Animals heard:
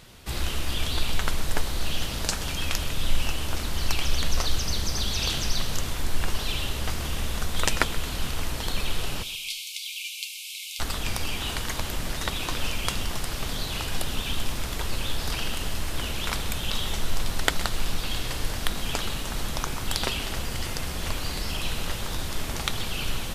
Ovenbird, Red-eyed Vireo